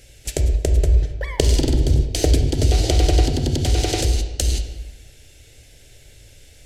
Drumloops and Noise Candy. For the Nose
rythms, drums, processed, experimental, extreme, sliced